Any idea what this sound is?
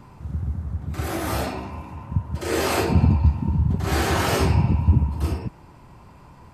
metal sounds2
scratching metal fence
scratch, metal, sounds